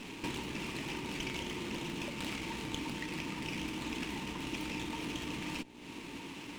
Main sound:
pump